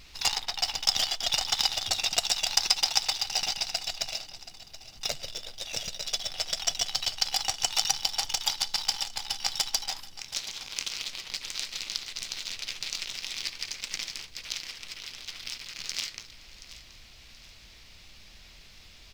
Shaking Dice
Shaking a trio of dice.
Recorded with Zoom H2. Edited with Audacity.